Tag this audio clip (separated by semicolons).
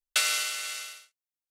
drums; pro; softsynth; hihat